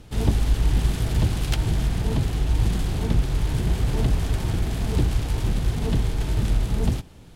Heavy Rain in the car
Heavy rain recorded from the car with Zoom H4n. Rhytmical sound of windshield wipers and water running on the windshield.
car, field-recording, rain, storm, weather, windshield, wiper, wipers